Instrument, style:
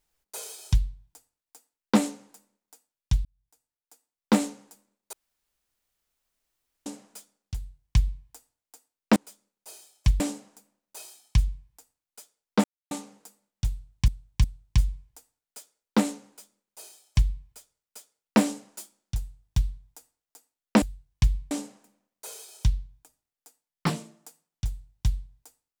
drum kit, rock